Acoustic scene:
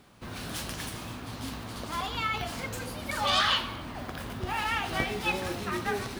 park